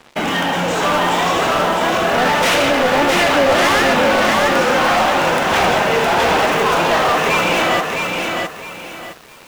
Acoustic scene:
cafe